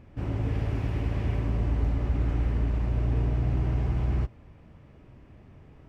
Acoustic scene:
bus